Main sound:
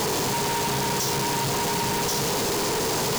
valve